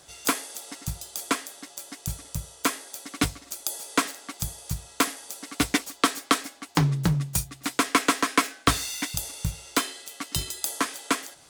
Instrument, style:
drum kit, latin